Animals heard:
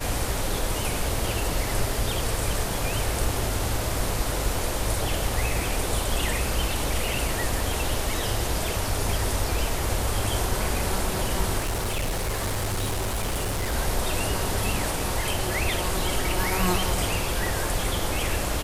Black-headed Grosbeak